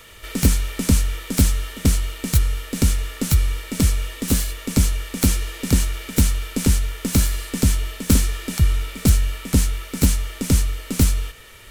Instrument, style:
drum kit, rock